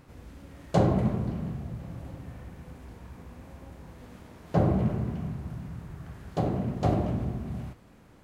Staircase metal rumble
rumble, impact, metal